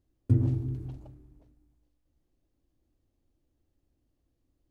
A hit on a metal container